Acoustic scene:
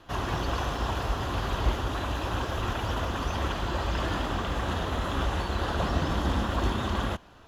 park